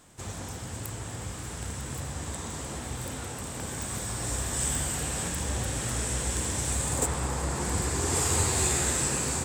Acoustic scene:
street